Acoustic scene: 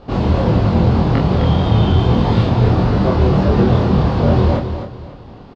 subway